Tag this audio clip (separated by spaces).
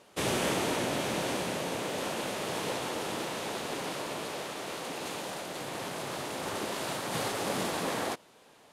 close lapping ocean splash portugal sea